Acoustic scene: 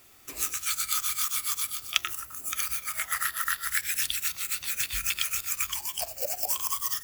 restroom